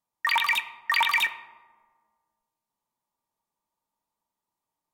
Ringing ringtone
Created with a sound i made but used DirectWave from FL studio to change it into a sci-fi sounding ringtone. Recorded From FL Studio 20 to Audacity, Processed in Audacity.
Ring, high-pitch, quick, effect, sound, sci-fi, ringing, effects, rings, reverb, ringtones, ringtone, fx